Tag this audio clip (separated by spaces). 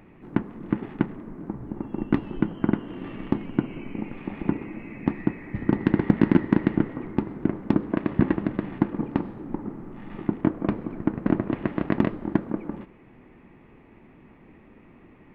atmosphere bang celebration explosions firework fireworks new-year newyear pyrotechnics